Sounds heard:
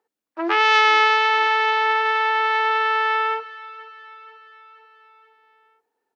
trumpet, brass instrument, musical instrument, music